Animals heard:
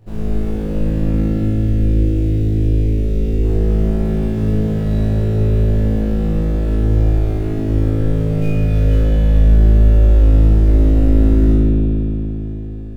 Hermit Thrush